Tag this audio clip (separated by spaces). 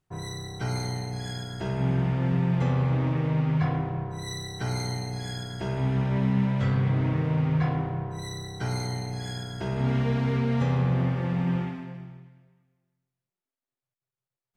credits digital simple